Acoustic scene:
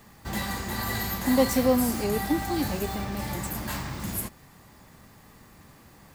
restaurant